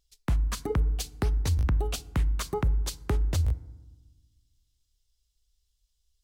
drum sequence kick chh and low tom
A basic drumsynth sequence with kick, close hihat and low tom...